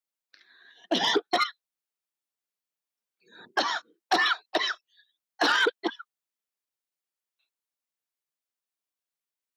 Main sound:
cough